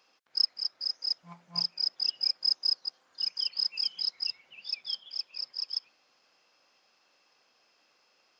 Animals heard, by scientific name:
Gryllus campestris